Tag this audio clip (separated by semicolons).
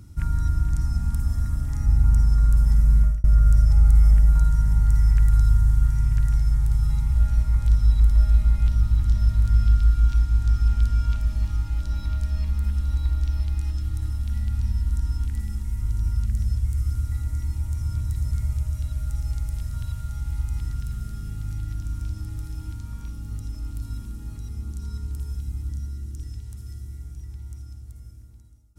ambience; atmosphere; cinematic; electro; electronic; processed; sci-fi; synth